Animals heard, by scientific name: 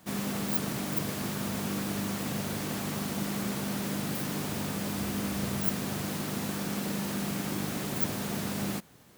Tessellana orina